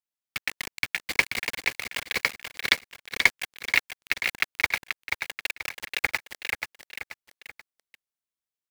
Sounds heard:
computer keyboard, typing, domestic sounds and home sounds